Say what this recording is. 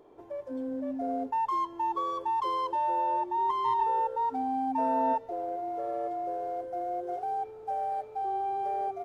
These are songs played on the steamboat Natchez's calliope.